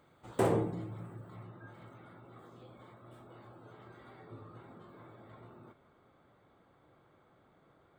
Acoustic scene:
elevator